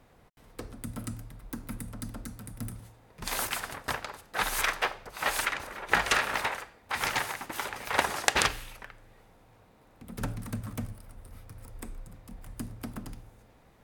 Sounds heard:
keyboard typing